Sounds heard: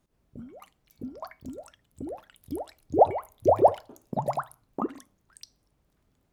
water, liquid